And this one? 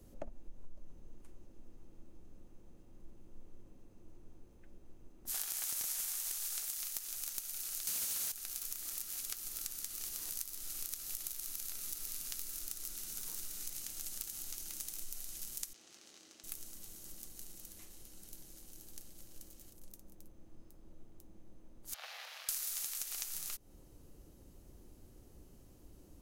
Sizzling drops of water in a pan